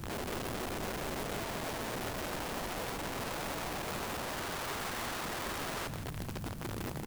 You can't do justice to a sound without listening forward and backward. Rhodes, distortion: too intimate to be married.